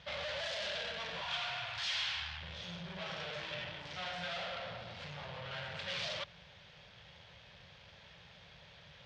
Tornado Gym guys working out arabic voices and weights clang roomy4 small perspective Gaza 2016
arabic, guys, gym, out, weights, working